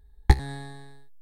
Ping Sound Ricochet
Ping sound with mid freqs - synthetic bounce
interface, press, select, menu, game, button, click, short, option, hi-tech, switch